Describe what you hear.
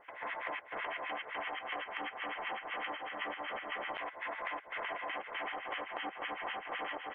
120 Sneaked Up Finally
Playing with Guitar Rig and some more FX, finally looped and even more treatment within Peak
distorted, processed, lofi, bandpassed, loop, bpm, 120